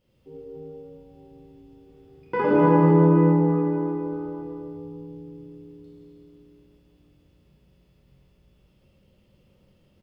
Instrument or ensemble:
electric guitar